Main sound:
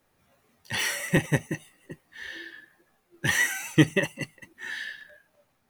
laughter